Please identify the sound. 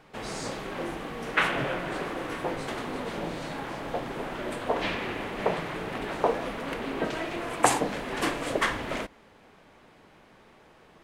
2 08 Br Lib shop steps
Footsteps in the shop of London's British Library.